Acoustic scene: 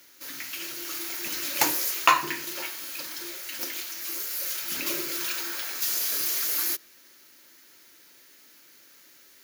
restroom